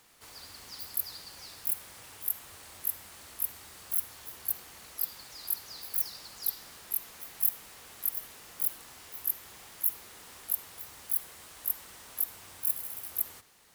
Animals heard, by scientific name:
Pholidoptera griseoaptera